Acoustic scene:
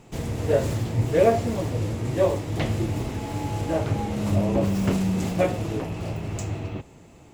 subway station